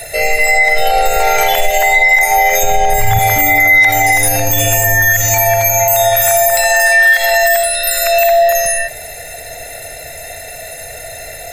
magical-background
Original effects were reversed, pitch-shifted, slowed down etc.. Used as background for a production of A Midsummers Night Dream.
background, dreamlike, magic, sparkly